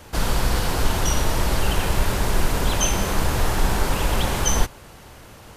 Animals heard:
Red-eyed Vireo, Rose-breasted Grosbeak